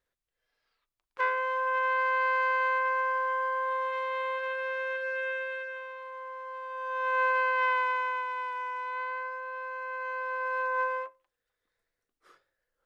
Trumpet - C5 - bad-pitch
Part of the Good-sounds dataset of monophonic instrumental sounds.
instrument::trumpet
note::C
octave::5
midi note::60
good-sounds-id::2886
Intentionally played as an example of bad-pitch